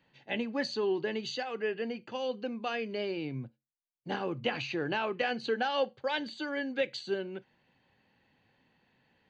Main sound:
speech